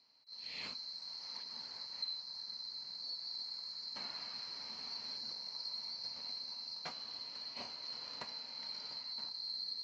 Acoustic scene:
street